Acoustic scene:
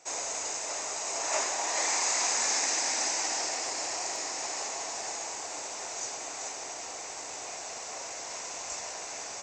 street